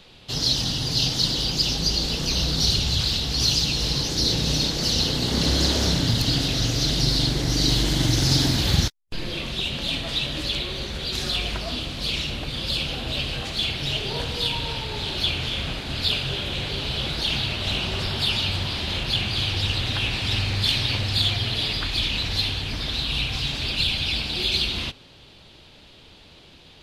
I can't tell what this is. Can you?
Sunset in the backstreets of Athens Recorded with Tascam, and edited with Beautiful Audio Editor. The second part I have slowed down a bit....Still sounds OK